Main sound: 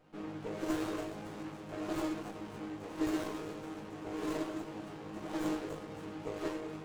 slide rail